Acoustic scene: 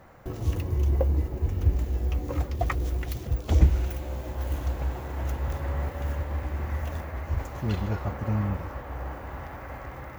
car